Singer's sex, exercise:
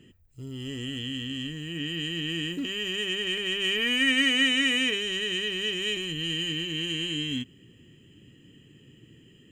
male, arpeggios